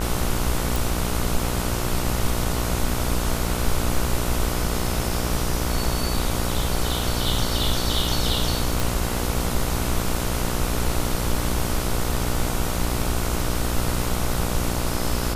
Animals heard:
Black-throated Green Warbler, Ovenbird